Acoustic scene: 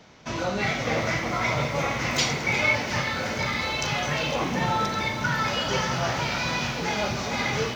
crowded indoor